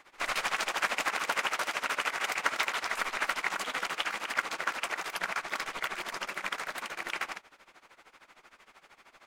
A stereo field recording. This is the applause before the curtain call of a local drama production, recorded at the circle of the Hong Kong Cultural Centre Grand Theatre. Recorded on an iPod Touch using RetroRecorder with Alesis ProTrack.
crowd, indoor, human, theatre, applause